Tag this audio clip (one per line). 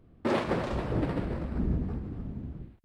Yamaha-RM1x
sample
fx
effect